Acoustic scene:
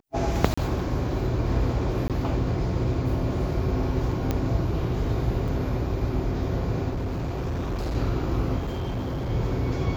subway station